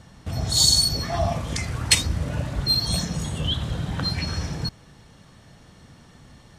Registro de paisaje sonoro para el proyecto SIAS UAN en la ciudad de Palmira.
registro realizado como Toma No 04-reja metalica Calle 30 Carreras 24 y 25.
Registro realizado por Juan Carlos Floyd Llanos con un Iphone 6 entre las 11:30 am y 12:00m el dia 21 de noviembre de 2.019
Sounds, No, Of